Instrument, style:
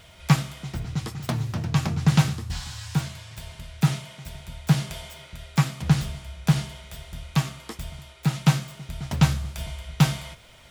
drum kit, rock